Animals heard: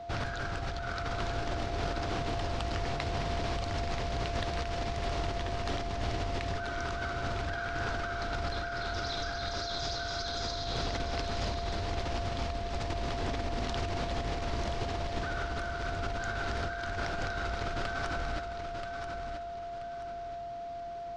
American Crow, Ovenbird